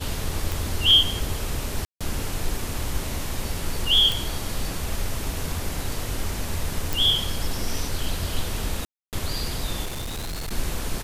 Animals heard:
Black-throated Blue Warbler, Eastern Wood pewee, Ovenbird, Veery